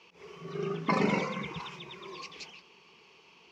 Elephant-Rot
Noise from elephant recorded on DAT (Tascam DAP-1) with a Sennheiser ME66 by G de Courtivron.
tanzania, water, bush, elephant, africa